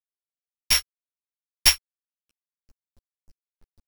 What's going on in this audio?
Percussive sample + LFO = this, I guess.
Might make a good (accompaniment for a) snare or clap.